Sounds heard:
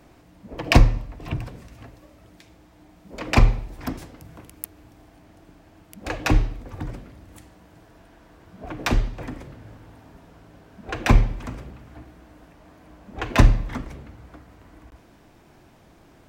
door open close